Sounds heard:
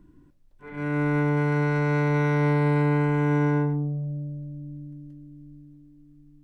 bowed string instrument, musical instrument, music